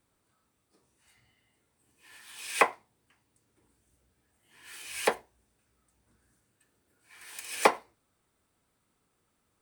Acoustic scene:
kitchen